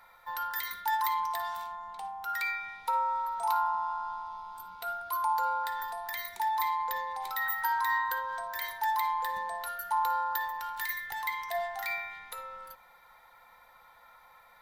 pozytywka music box